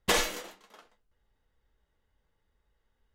aluminum cans placed in a metal pot and punched with a fist